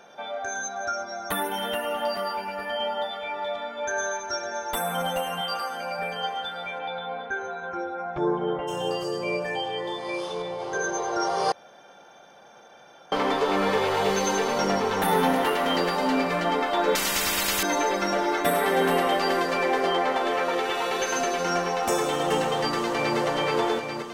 Just like surfing stars in a dream
ambience, ambient, atmos, atmosphere, background, EDM, Magic